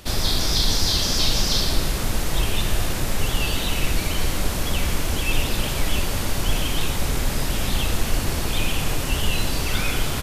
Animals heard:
American Crow, Ovenbird, Red-eyed Vireo, Rose-breasted Grosbeak, Scarlet Tanager